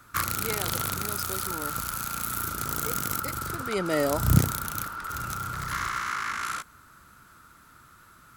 Fearless Cicada Hunters
Looking for 17-year cicadas in a field at the edge of a woods near Southington, Connecticut, USA. The high-pitched background noise is thousands of cicadas singing in the woods. The loud buzzing noises are individual cicadas who got pissed off when we picked them up (no cicadas were harmed). This is Brood II, which emerges along the eastern seaboard once every 17 years--1996, 2013, etc. Recorded with a Zoom H2 on June 22, 2013.
buzzing, field-recording, laughing, laughter, Magicicada-septemdecim